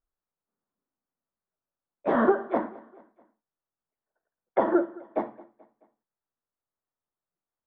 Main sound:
cough